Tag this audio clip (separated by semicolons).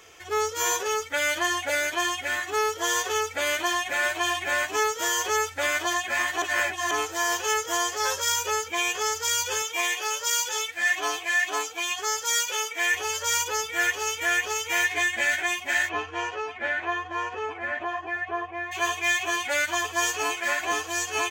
Music; small; melody; composing